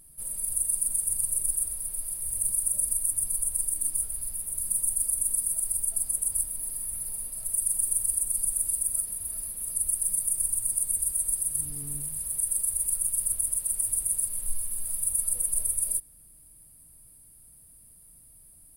Night ambience with crickets.